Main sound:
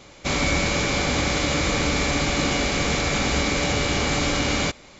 pump